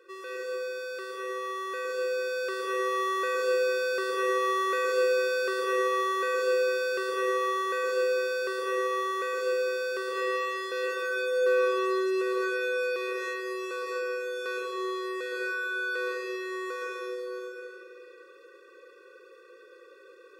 AMBULANCE FULL
Sonido de ambulancia emulado mediante sintetizadores de reason.
hospital, vehicle, ambulance